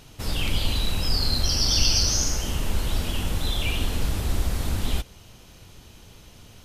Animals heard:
Black-throated Blue Warbler, Red-eyed Vireo